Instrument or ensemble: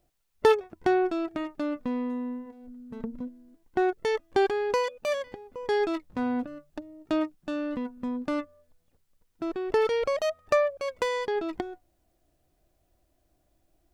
acoustic guitar